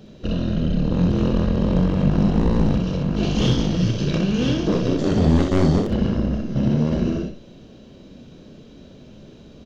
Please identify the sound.
long painful fart
Just a long, reverberating and multi-faceted fart sound made with my ample arm, sock over the microphone, in a small sound booth. No extra noises. Editted a few together from different tracks to create the 'overlapping' effects of the smaller ones, added a few effects, and was used in a 'toon of mine (kind of 'butthole of the world' volcano going off, suffice to say). Not as wet sounding as I thought it was going to be, though. Can be cropped, etc.
fart, long, deep, painful